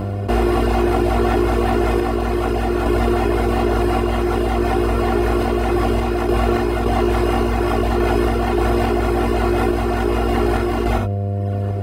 A recording of a trailer AC unit running, and shutting off at the end. Sound kinda neat. Zoom H4N.